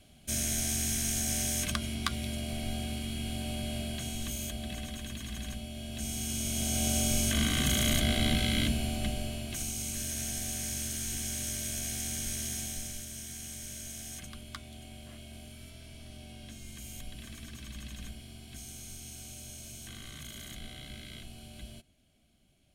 Old crashed hard drive
ambient, computer, disk, drive, fail, H1N, hard, hard-drive, hdd, machine, motor, rattle, scraping, Zoom